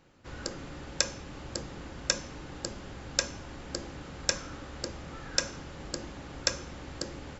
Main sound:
valve